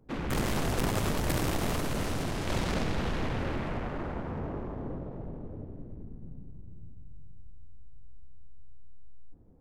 spaceship explosion4
space, blast, future, shoot, noise, sci-fi, impact, fx, atmosphere, impulsion, battle, laser, rumble, warfare, energy, weapon, firing, futuristic, explosion, soldier, military, shooter, sound-design, gun, torpedo, fighting, spaceship, shooting, fire, war